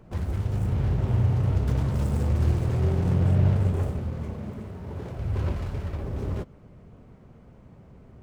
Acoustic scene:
bus